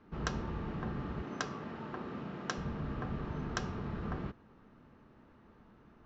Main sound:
valve